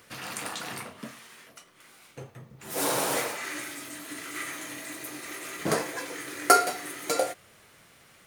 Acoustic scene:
kitchen